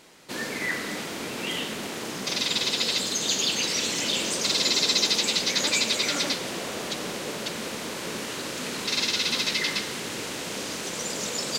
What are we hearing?
20120609 forest spring 02
Spring ambiance in Mediterranean forest, with wind noise and many birds calling (warblers, oriole, cuckoo). Recorded at the Ribetehilos site, Doñana National Park (Andalucia, S Spain)
golden-oriole, Mediterranean, warbler, cuckoo, oriolus, wind, spain, Donana, forest, woodpecker, doana, field-recording, spring